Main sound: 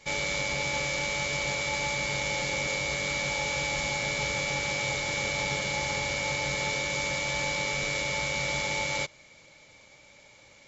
pump